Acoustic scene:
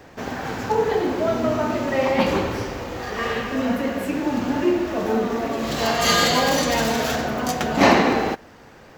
crowded indoor